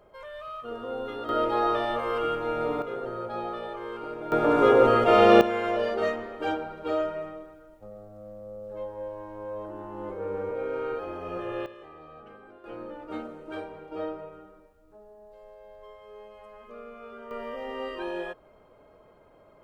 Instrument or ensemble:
wind octet